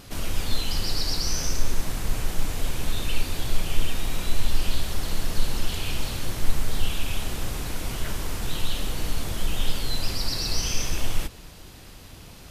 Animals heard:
Black-throated Blue Warbler, Eastern Wood pewee, Red-eyed Vireo